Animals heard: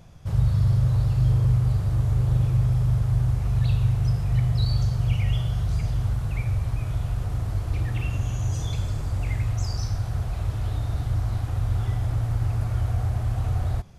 Blue-winged Warbler, Gray Catbird